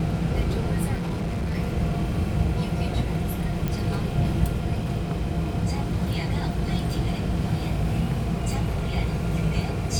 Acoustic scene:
subway